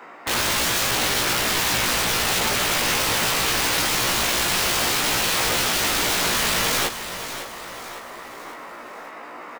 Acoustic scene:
street